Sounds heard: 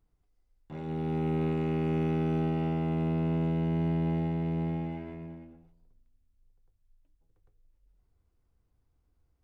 bowed string instrument, musical instrument, music